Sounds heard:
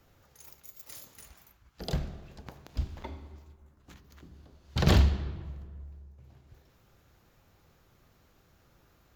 door open close, keychain